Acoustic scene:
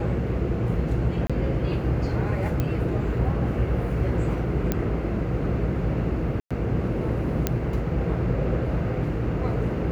subway